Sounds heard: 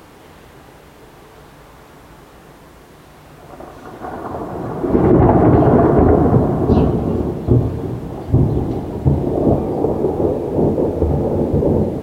thunder, rain, water, thunderstorm